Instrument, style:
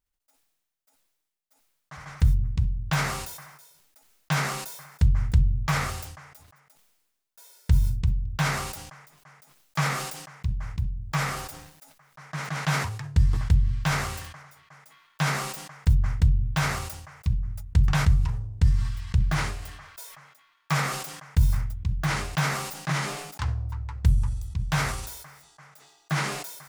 drum kit, rock